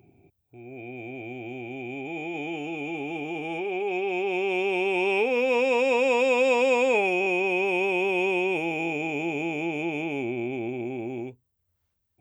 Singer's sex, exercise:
male, arpeggios